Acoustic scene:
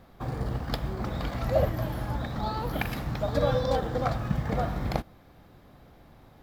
park